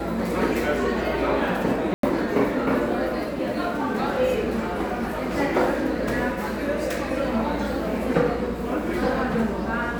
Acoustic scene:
cafe